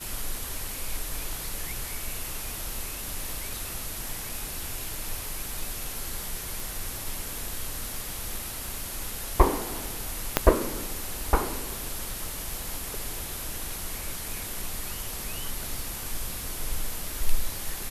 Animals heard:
Eurasian Skylark